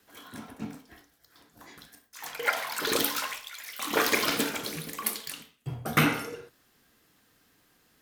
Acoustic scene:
restroom